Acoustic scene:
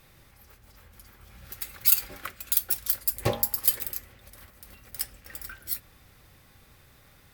kitchen